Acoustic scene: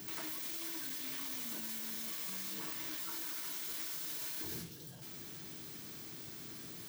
restroom